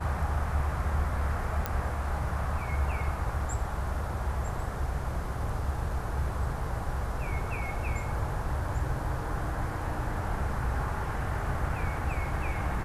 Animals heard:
Tufted Titmouse, unidentified bird